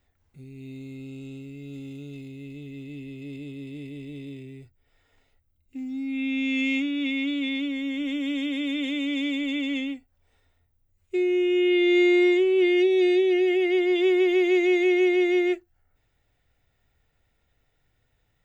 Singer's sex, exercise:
male, long tones